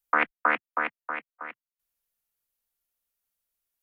loop psy psy-trance psytrance trance goatrance goa-trance goa